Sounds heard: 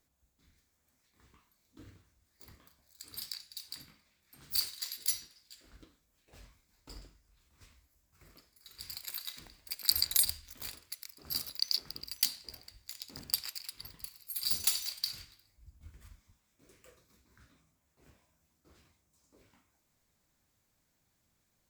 footsteps, keychain